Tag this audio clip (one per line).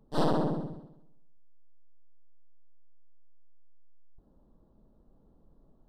video
retro
game
video-game